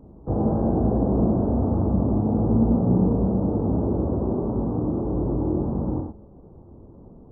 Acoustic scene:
street